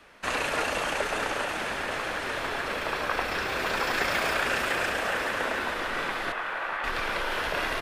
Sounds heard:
traffic noise and roadway noise, motor vehicle (road), vehicle